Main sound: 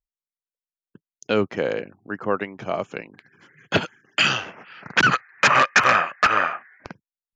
cough